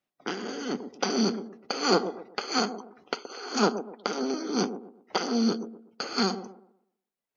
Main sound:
throat clearing